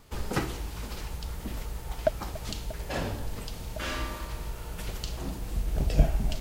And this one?
girl scream frank
girl, scared